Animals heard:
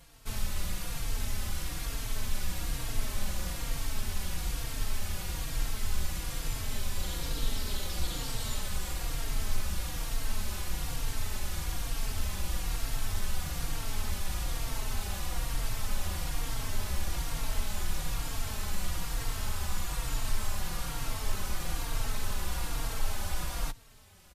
Blackburnian Warbler, Golden-crowned Kinglet, Ovenbird